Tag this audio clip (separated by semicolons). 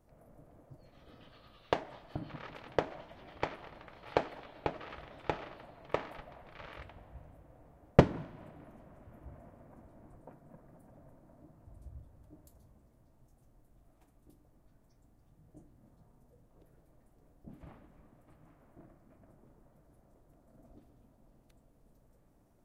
ambiance; ambience; battle; bomb; boom; explosion; explosions; field-recording; fire-crackers; firecrackers; fire-works; fireworks; neighborhood; new-years-eve; suburban; suburbs; war